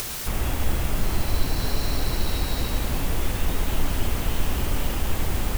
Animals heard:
Eastern Wood pewee, Ovenbird, Pine Warbler, Red-breasted Nuthatch